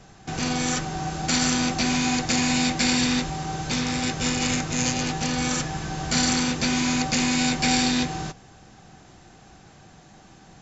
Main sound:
slide rail